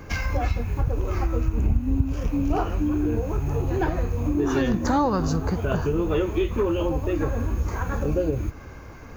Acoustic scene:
park